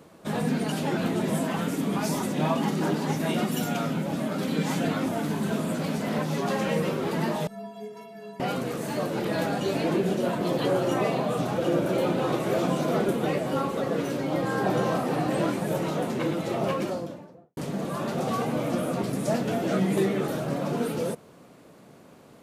restaurant ambiance
these sounds were recorded on a rainy day in a garden of rastaurant